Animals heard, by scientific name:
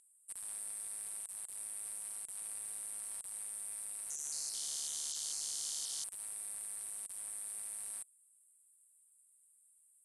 Neoconocephalus triops